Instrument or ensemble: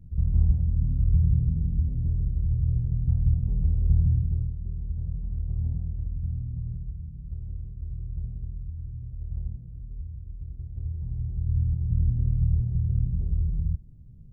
bass drum